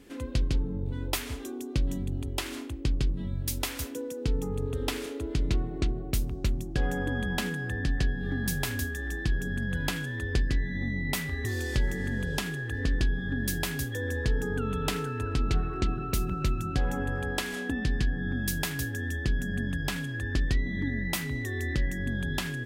ASM goof LOOP 4B Soul
A loop created in Reason 7.